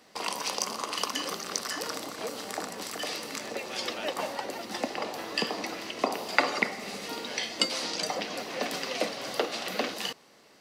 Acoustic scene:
restaurant